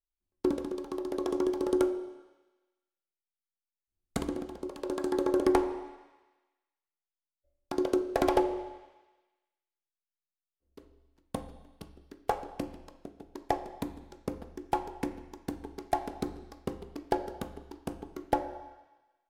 high conga wet
Higher tuned conga samples, rolls, short grooves, etc. with added quality reverberation.
conga, drum, latin, percussion, roll